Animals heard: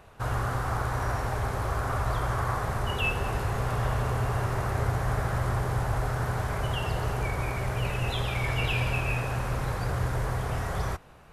Baltimore Oriole